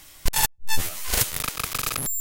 text file opened as raw data and reversed
data, raw